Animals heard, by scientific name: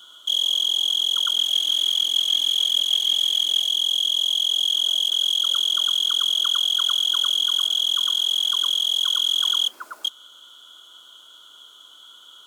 Oecanthus dulcisonans